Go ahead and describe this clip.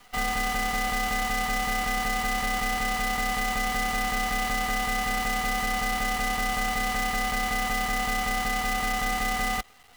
This is the digital Belgian railroad crossing alarm sound.
The Belgian railroad company Infrabel replaced all the mechanical bells at railroad crossings with a pulsating digital sound that they claim to be more efficient and safe then the previous analog bell sound. Infrabel made this recording available online as part of a media campaign about the replacement.
infrabel, unidirectional, barrier, crossing, belgium, sign, electronic, nmbs, train, railroad, sncf, pulse, digital